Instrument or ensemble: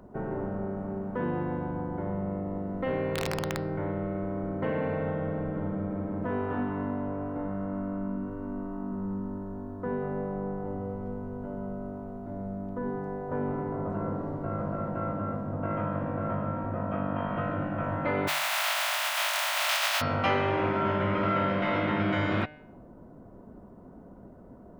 solo piano